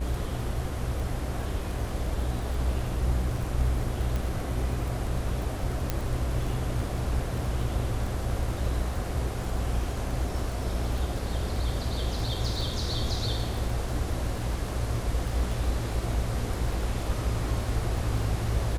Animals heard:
Ovenbird